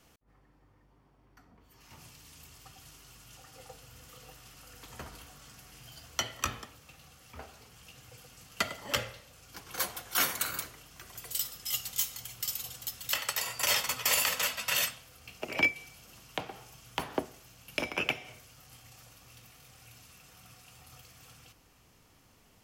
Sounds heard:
cutlery dishes, running water